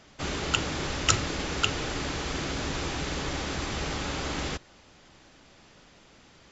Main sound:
valve